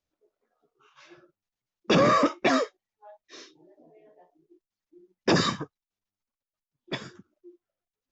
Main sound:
cough